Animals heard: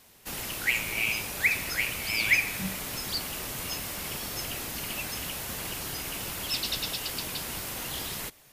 Slate-colored Boubou, Speckled Mousebird